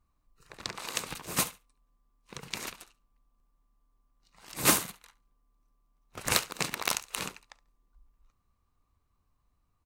Just shaking a skittles bag!